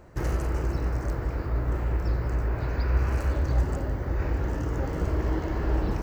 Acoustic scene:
street